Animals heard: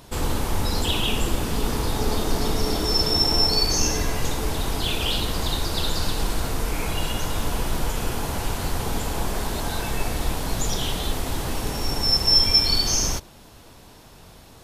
Black-capped Chickadee, Black-throated Green Warbler, Blue Jay, Ovenbird, Red-eyed Vireo, Wood Thrush